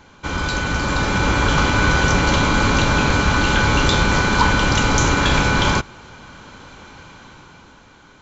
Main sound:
pump